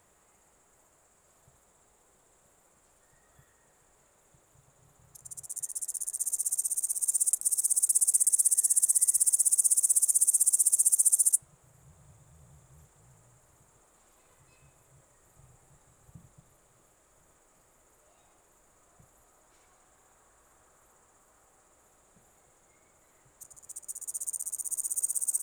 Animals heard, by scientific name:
Tettigonia cantans